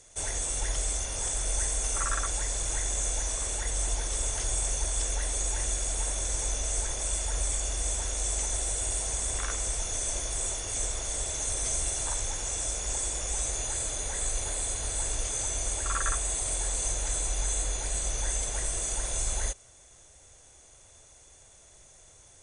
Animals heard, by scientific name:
Leptodactylus notoaktites, Phyllomedusa distincta